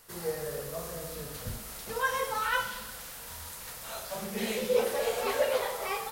At the Swim Center, in the showers
Im Schwimmbad, in der Herrendusche
Dans une piscine intérieure, dans la douche
In una piscina coperta, sotto la docchia
En una piscina cubertina, bajo la ducha